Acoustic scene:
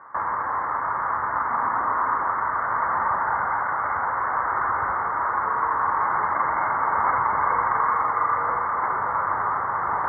street